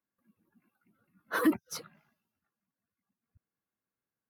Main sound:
sneeze